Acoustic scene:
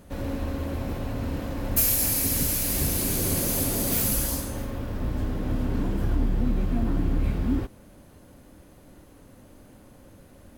bus